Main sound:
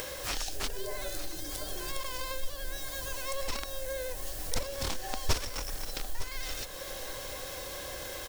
mosquito